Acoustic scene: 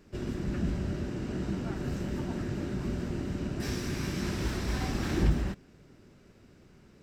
subway